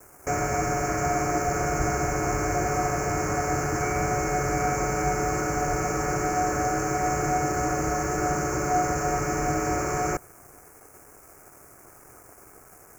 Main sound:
pump